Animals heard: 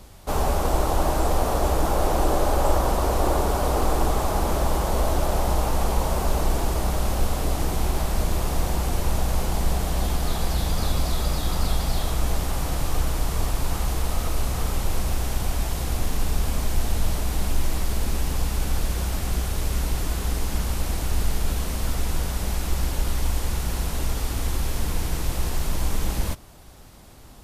Ovenbird